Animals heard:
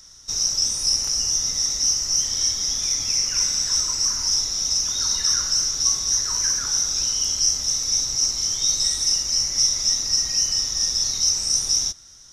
Black-faced Antthrush, Bluish-fronted Jacamar, Piratic Flycatcher, Thrush-like Wren, unidentified bird